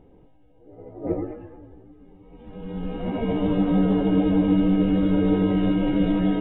This is a conglomerate of sound clips, more than one hundred, which are put together one by one, carefully, to build a sound complex with many surprises. The sounds have been created so many ways that I can't tell you what is what any longer. It's like picking up junk and garbage from a waste bin and making something beautiful of it.